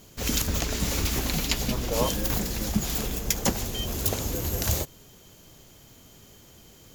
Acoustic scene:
bus